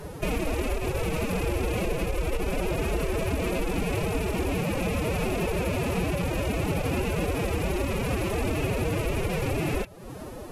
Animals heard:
Tufted Titmouse